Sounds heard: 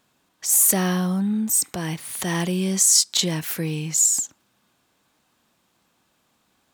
female speech and woman speaking, speech, human voice